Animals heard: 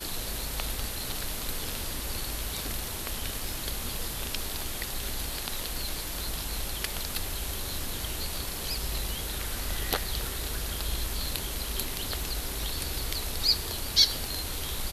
Eurasian Skylark, Hawaii Amakihi